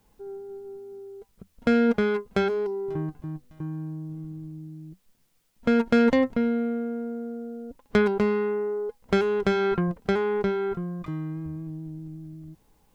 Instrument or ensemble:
acoustic guitar